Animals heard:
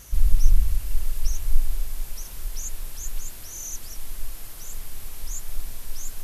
White-crowned Sparrow